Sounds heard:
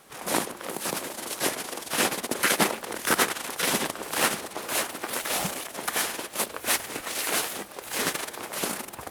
walk and footsteps